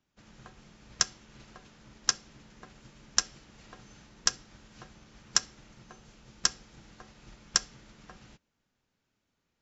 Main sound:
valve